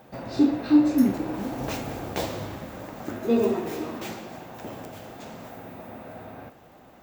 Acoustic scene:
elevator